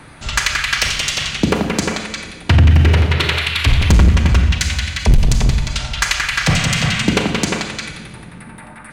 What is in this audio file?
Loop without tail so you can loop it and cut as much as you want.